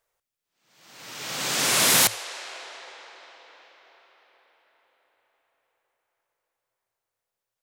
1 Bar Sweep Up / White Noise FX (128 BPM Key G)
This sound was created using Serum and using third party effects and processors on a bus channel. The sound would ideally suite the last bar of a build of a dance track to add tension before the transition to the next section.
1-bar, sweep-up, effect, key-G, sound-effect, rise, EDM, lift, white-noise, 128-tempo, 128-BPM